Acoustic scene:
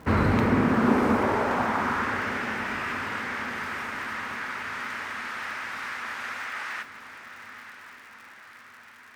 street